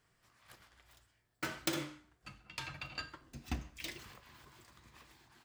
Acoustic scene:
kitchen